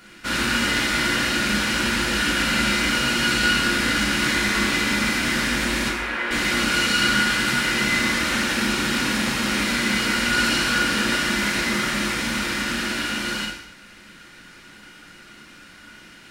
Some distant "howling" machine.
Recorded with Lenovo P2 smartphone.